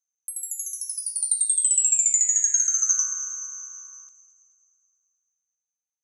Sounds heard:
chime, bell